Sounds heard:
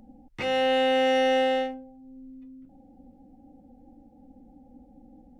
bowed string instrument, musical instrument, music